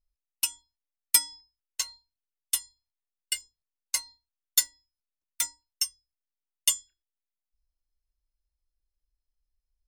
Sword Fight
A metal shelf bracket vs. a short piece of 3/8" rebar.
Mostly clangs, and a few metal-on-metal scrapes.
AudioDramaHub, fighting, clanging, swords